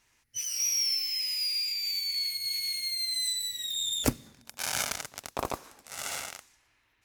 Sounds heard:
fireworks, explosion